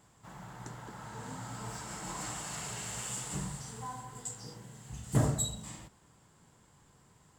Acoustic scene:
elevator